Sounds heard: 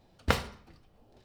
drawer open or close, domestic sounds and home sounds